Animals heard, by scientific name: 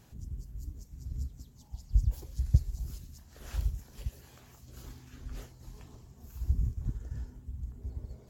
Gomphocerus sibiricus